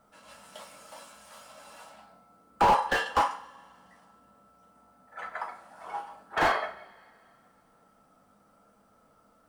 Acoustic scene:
kitchen